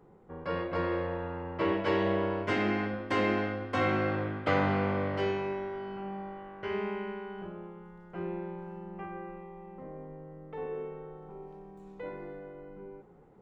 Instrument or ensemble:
solo piano